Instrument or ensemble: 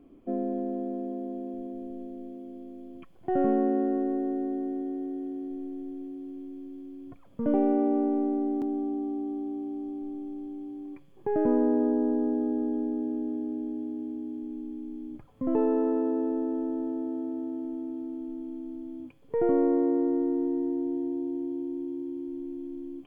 electric guitar